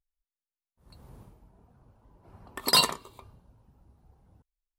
Sound of an empty bottle dropped into a trashcan full of empty bottles.
bottle, drop, empty, garbage, glass, trashcan